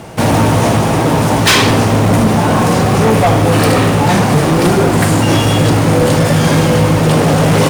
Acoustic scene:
cafe